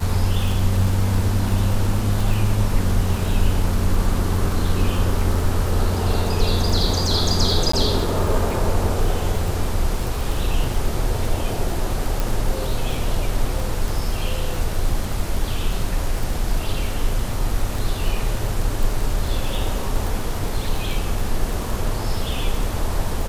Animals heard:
Ovenbird, Red-eyed Vireo